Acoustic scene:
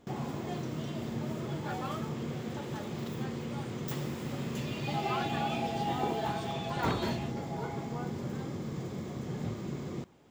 subway